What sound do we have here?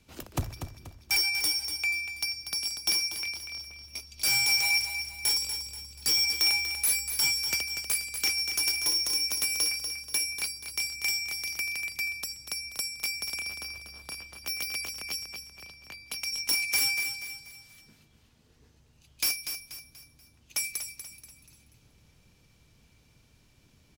bell ringing
I'm shaking a small hand bell to no rhythm in particular
bell, chime, ring, ringing